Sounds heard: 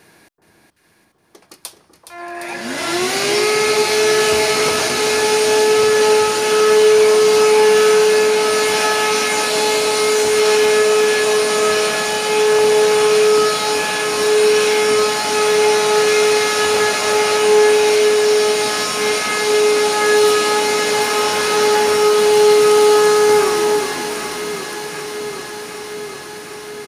vacuum cleaner